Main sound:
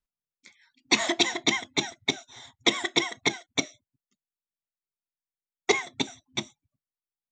cough